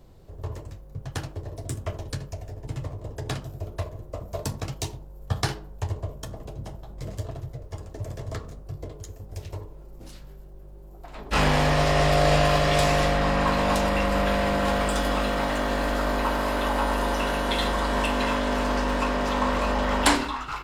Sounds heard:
coffee machine, keyboard typing